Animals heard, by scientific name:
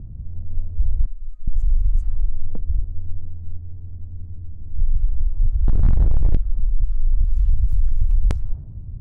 Pseudochorthippus parallelus